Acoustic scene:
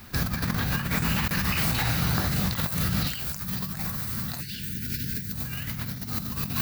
park